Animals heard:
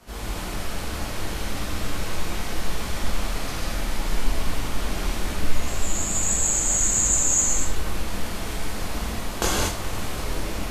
Black-and-white Warbler